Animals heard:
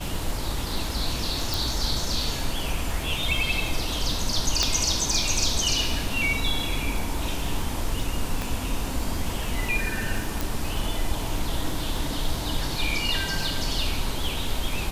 American Robin, Blackburnian Warbler, Ovenbird, Red-eyed Vireo, Scarlet Tanager, Wood Thrush